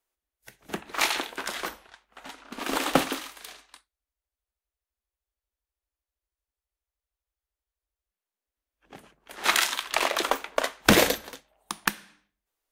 I4 plastic toolbox
opening and closing a toolbox into a warehouse